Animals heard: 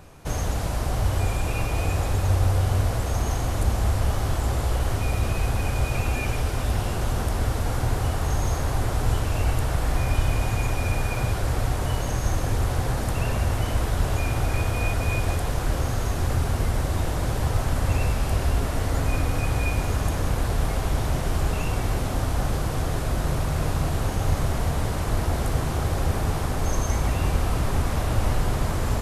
Black-capped Chickadee, Tufted Titmouse